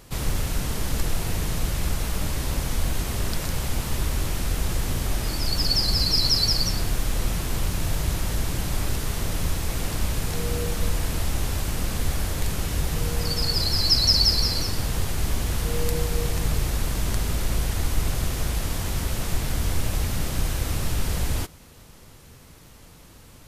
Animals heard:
Yellow-rumped Warbler